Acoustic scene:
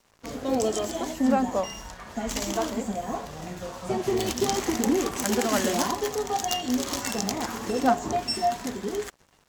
crowded indoor